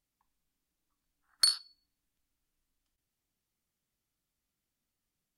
Pestle falling against rim of mortar. Both objects made of porcelain.